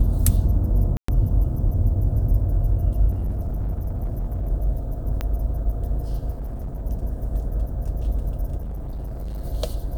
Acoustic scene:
car